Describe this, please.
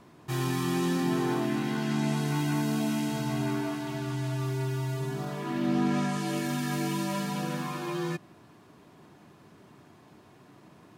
Ambient Chords 4
texture, pad, synthesizer